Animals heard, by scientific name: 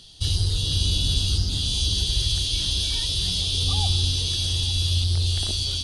Psaltoda plaga